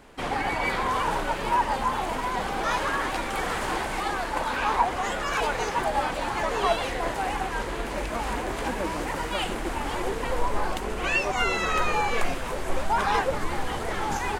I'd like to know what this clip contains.
Uimaranta, lapsia uimassa / A beach, children swimming and shouting
Lasten vilkasta elämöintiä ja veden loisketta uimarannalla. Välillä vähän aikuisten puhetta. Kesä.
A beach, children swimming and shouting in the water and on the beach, splashes, some adults.
Paikka/Place: Suomi / Finland / Vihti, Myllylampi
Aika/Date: 10.07.2003